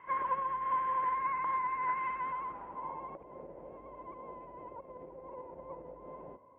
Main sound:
mosquito